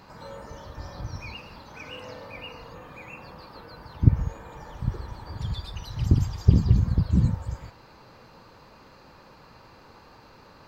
Chruch bells on a sunday morning
A lazy Sunday morning listening to the church bells in the distant
churchbells, field-recording, morning